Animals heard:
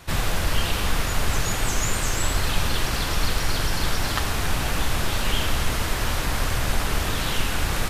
Blackburnian Warbler, Ovenbird, Red-eyed Vireo